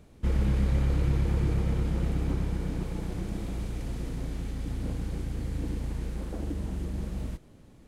110803-load in lillevorde1
03.08.2011: fourth day of the research project about truck drivers culture. Lillevorde in Denmark. In the field. Sound of loading truck with blackcurrant.
denmark, field, field-recording, forklift, lillevorde, load, loading, noise, tractor, truck